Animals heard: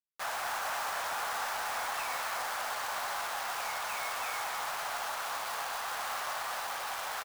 Tufted Titmouse